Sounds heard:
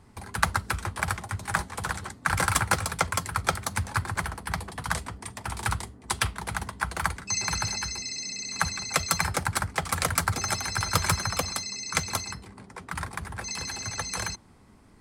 keyboard typing, phone ringing